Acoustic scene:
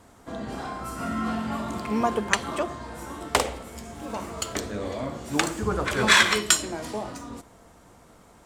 restaurant